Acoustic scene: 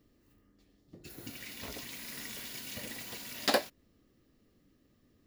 kitchen